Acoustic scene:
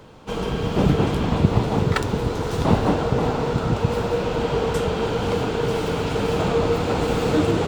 subway